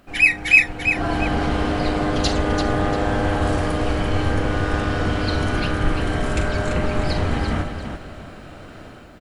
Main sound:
jackhammer